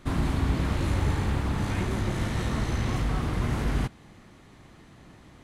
Traffic and people talking in Spanish and walking.
20120324